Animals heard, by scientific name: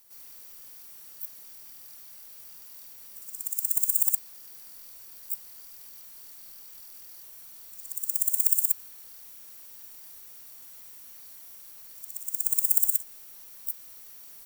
Chrysochraon dispar